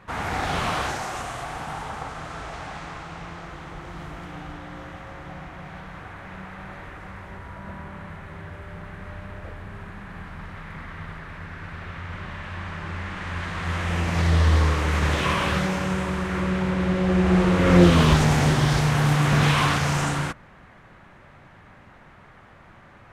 traffic highway light soft car pass bys over dividers nearby kinda ghostly Mercier Bridge3
dividers, Bridge, highway, pass, traffic, Mercier, car, soft, ghostly, bys, light